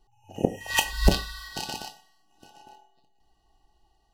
Noise reduction-like timbre with an initial attack and two sets of processed echoes. Reversed version of "Response and Call 1"